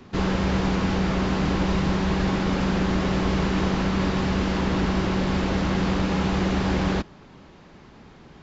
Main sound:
pump